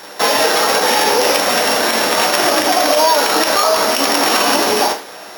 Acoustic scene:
crowded indoor